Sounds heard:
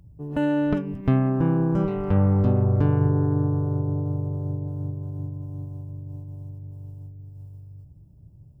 guitar, plucked string instrument, musical instrument, music